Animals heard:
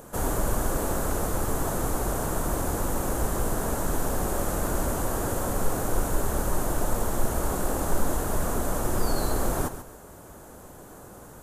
Black-throated Blue Warbler